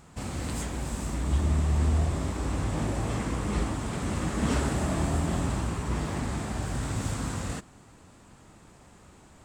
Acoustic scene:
street